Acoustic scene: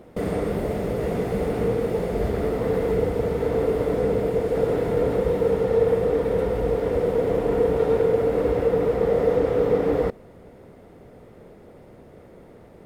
subway